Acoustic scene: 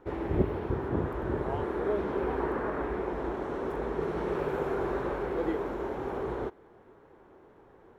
street